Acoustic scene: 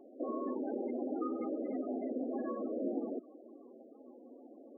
residential area